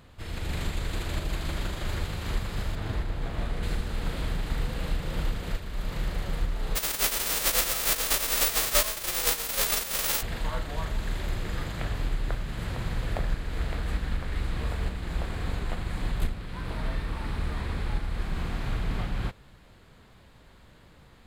Charing Cross, taxis outside
field-recording, atmosphere, london, general-noise, background-sound, ambiance, ambience, ambient, soundscape, city